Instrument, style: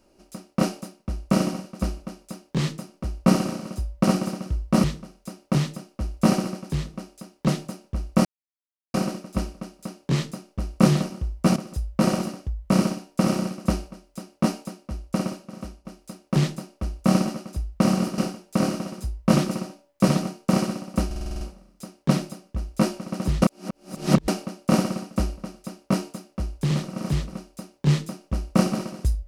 drum kit, neworleans